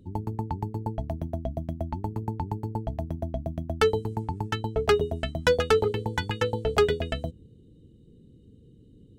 electro loop line
synth, techno